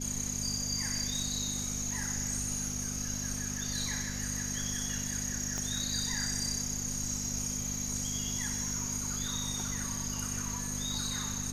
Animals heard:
Barred Forest-Falcon, Buff-throated Woodcreeper, Piratic Flycatcher, Thrush-like Wren